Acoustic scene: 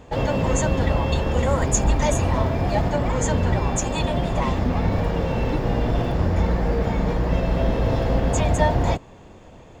car